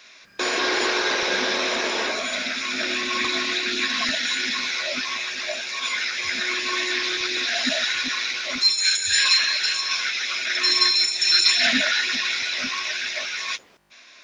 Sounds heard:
bell ringing, vacuum cleaner